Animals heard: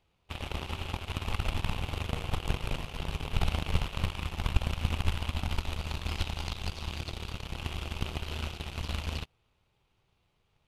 Ovenbird